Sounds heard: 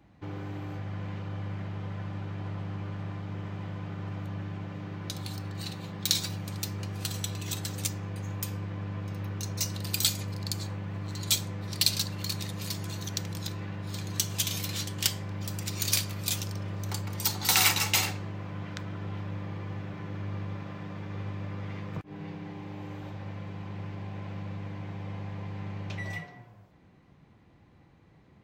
cutlery dishes, microwave